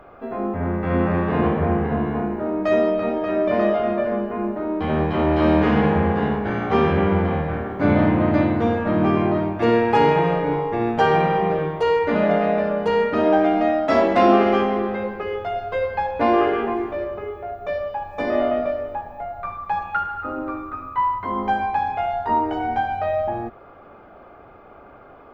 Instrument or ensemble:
solo piano